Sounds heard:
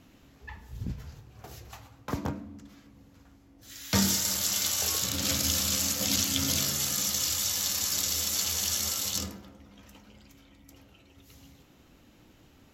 footsteps, running water